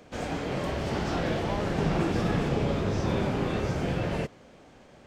Khatmandu airport lobby
Busy terminal waiting for flights